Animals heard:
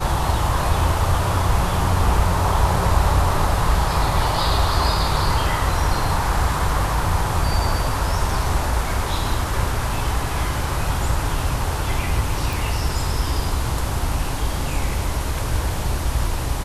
Common Yellowthroat, Gray Catbird